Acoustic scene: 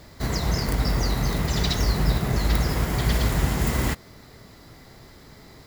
park